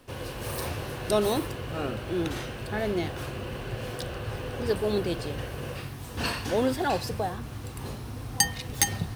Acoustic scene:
restaurant